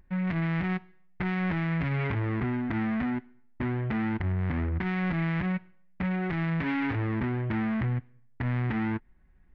gl-electro-bass-loop-003
This loop is created using Image-Line Morphine synth plugin
trance, loop, electro, synth, electronic, dance, bass